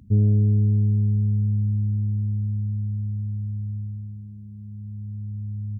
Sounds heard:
bass guitar, guitar, plucked string instrument, musical instrument, music